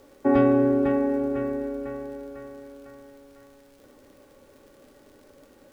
DW B6.9 ECHO
DuB HiM Jungle onedrop rasta Rasta reggae Reggae roots Roots
onedrop, Jungle, HiM, rasta, roots, DuB, reggae